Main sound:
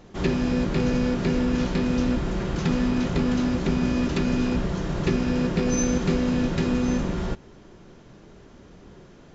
slide rail